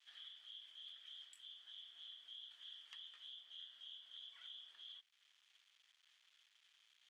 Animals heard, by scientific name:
Velarifictorus micado